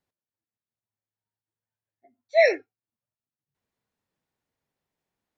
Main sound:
sneeze